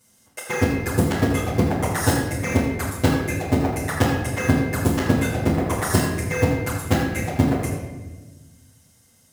mm sidbox.01-demo
Short techno beat demo of all the sounds on my sidbox.01 kit.
Programmed and sequenced on an Elektron Monomachine SFX-60, using only SID 6581 machines.
*No compression, limiting, EQ added*
c64, beat, sid, lofi, techno, 6581, monomachine, analog